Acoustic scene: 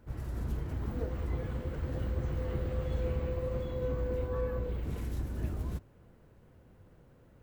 bus